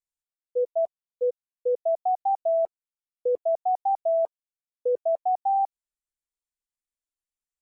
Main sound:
alarm